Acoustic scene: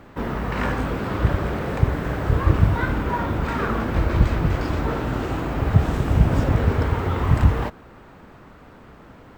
residential area